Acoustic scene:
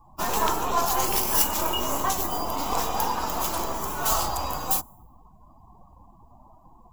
crowded indoor